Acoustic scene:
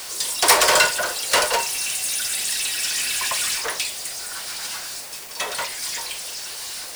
kitchen